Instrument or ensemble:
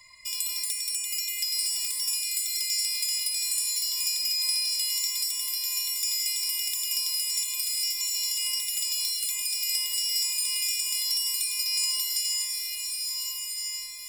triangles